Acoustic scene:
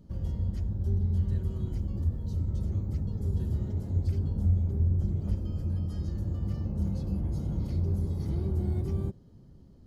car